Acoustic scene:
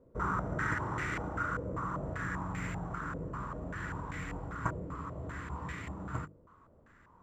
street